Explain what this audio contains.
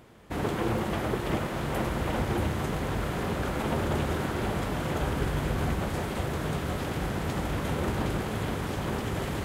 Rain on tin roof, dripping onto tin window sills
Pattering of rain on a metal roof, with water dripping onto the window sills. The windows are slightly open, so the noise isn't completely muted. Outside, rain falls onto concrete and asphalt
pattering, rain